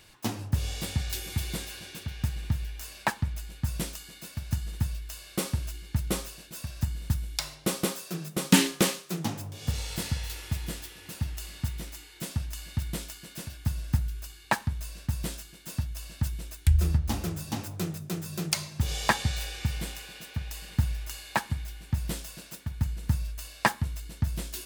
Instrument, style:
drum kit, afrocuban